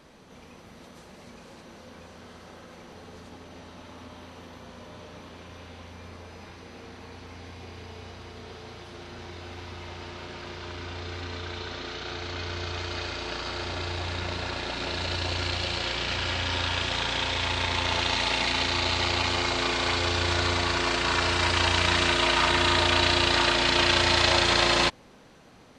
police chopper3
Police helicopter and a dozen cop cars, including a K-9 unit searching the hood, recorded with DS-40 and edited in Wavosaur. Circling overheard, searchlight blaring, cop car lights flashing.
chopper, field-recording, helicopter, manhunt, police, search